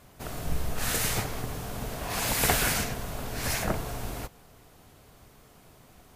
fh Paper Swipe 01 01
swiping paper over table surface